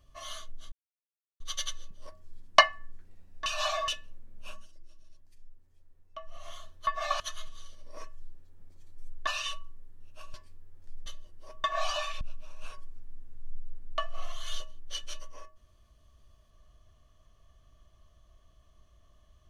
Wooden spatula running around the interior of a frying pan. Reenacting a spatula scooping or moving object in frying pan.